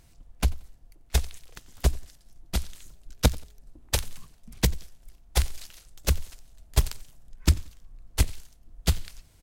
Stomping through the forest. Breaking snapping twigs. rustling leaves
foot, forest, steps, stomps, tromp, walk